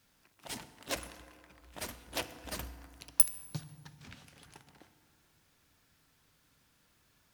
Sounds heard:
zipper (clothing), domestic sounds and home sounds